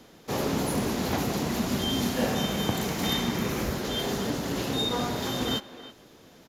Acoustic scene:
subway station